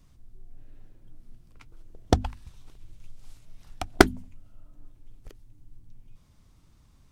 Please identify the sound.
CAIXINHA DE OCULOS
microfone condensador, cardióide/ fonte do som: pessoa abrindo e fechando uma caixa de óculos.